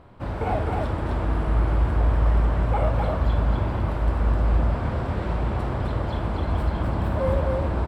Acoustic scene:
park